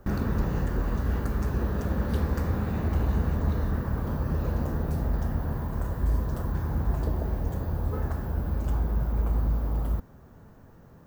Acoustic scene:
residential area